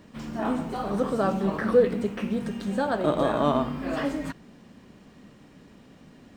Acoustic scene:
crowded indoor